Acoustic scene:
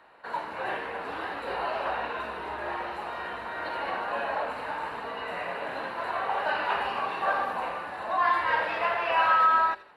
cafe